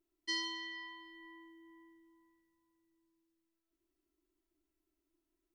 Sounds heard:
glass